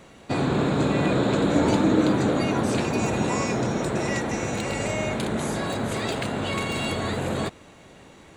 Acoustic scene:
street